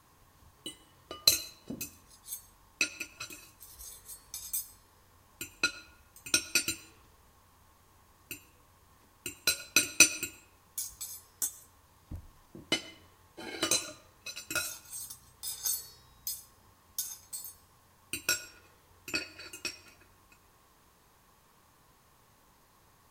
forks knifes dish
A sound of fork and knife clanking on each other and on the plate.
clank, dish, eating, fork, knife, plate